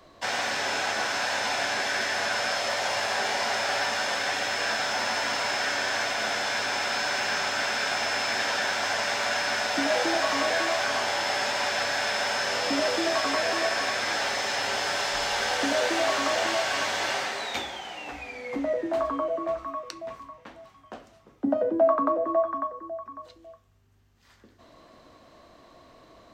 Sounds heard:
footsteps, phone ringing, vacuum cleaner